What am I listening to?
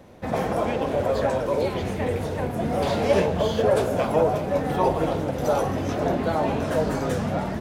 walla hum of voices, cafe ext, people talking3. Amsterdam, Nes EG14
Recording near a cafe with people outside, recorded with a Sony PCM D-50 in 2014
Amsterdam, cafe-ext, hum-of-voices, Netherlands, people, talking, voices, walla